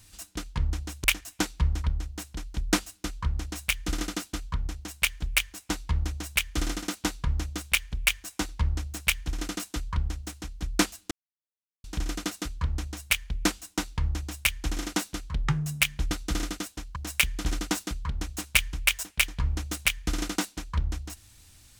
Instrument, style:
drum kit, latin